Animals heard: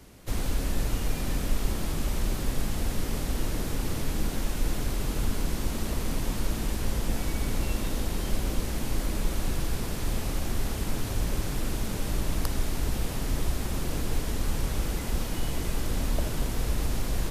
Hermit Thrush